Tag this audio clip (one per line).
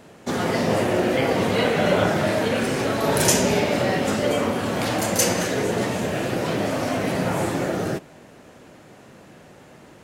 ambiance
ambience
murmuring
general-noise
voices
crowd
field-recording
concert-hall
ambient
people
talking